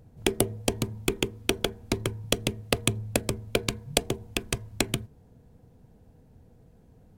Pounding Tire fast
Hands hitting top of tire--like a horse running
pounding, bicycle, horse-running, fingers, whirr, wheel, spinning-wheel, spinning, hand, rhythm, bike